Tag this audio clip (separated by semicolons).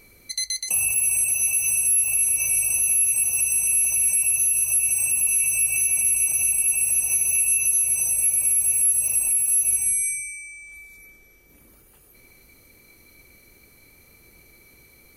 DM-550; alarm; clock; compresion; medium; olympus; recording; sample